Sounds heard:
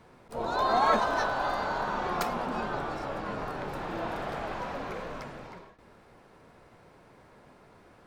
crowd, human group actions